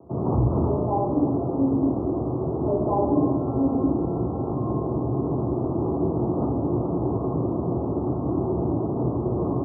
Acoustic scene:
subway